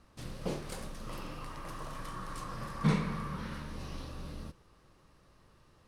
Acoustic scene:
elevator